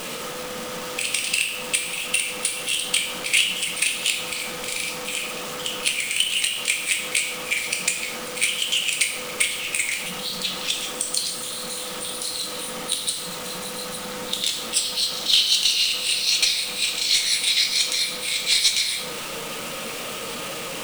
sound4-2shells
This sound was created by two shells.
The one has got sharp textures, the other one smooth surface. I rub them together to make this sound.
Hope it'll be useful.
creative, rub, sea, shells, sound, two